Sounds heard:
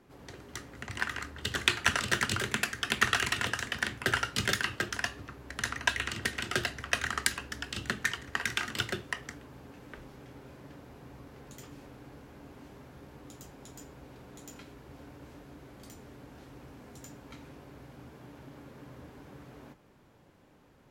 keyboard typing